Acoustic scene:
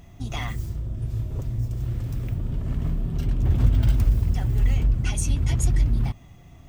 car